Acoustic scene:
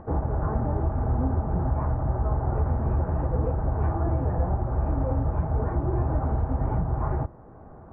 bus